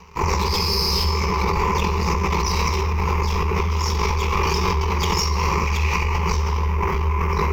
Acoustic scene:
park